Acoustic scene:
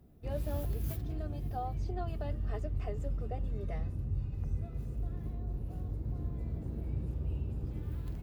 car